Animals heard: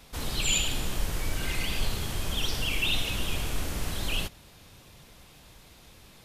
Eastern Wood pewee, Red-eyed Vireo, Unknown, Wood Thrush